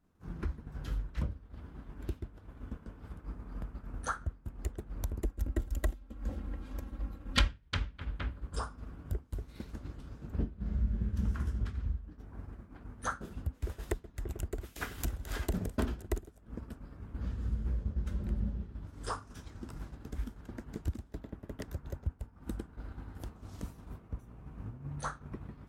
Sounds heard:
keyboard typing, phone ringing, wardrobe drawer open close